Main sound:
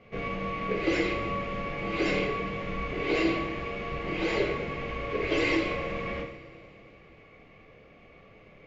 slide rail